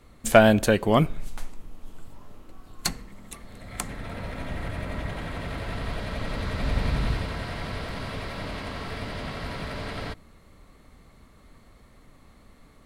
180081 Oven Fan 01
The noise of an oven fan humming
Hum, OWI, Appliance, Baking, Oven, Cooking, Fan, Kitchen